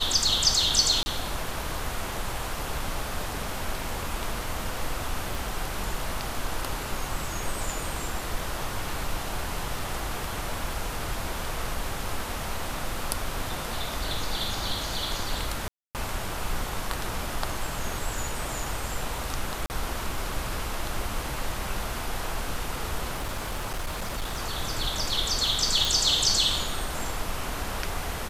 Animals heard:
Blackburnian Warbler, Ovenbird